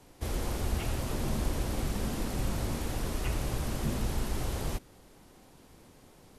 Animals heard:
Common Grackle